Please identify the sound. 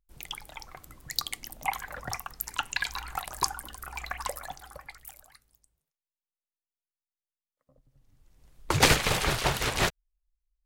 09 Swirling Water
water being swirled by hand - 2 variations
Panska, Water, Bubbles, CZ, Czech, Splash